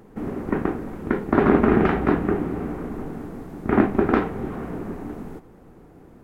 distant fireworks 2017-05-09
fireworks, h5, zoom